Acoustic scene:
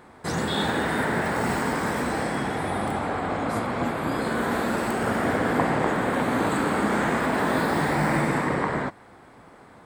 street